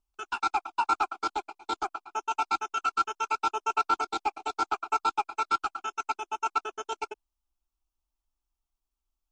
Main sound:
shout